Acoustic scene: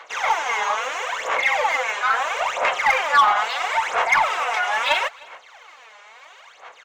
subway